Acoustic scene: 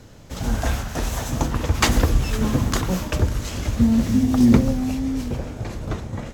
elevator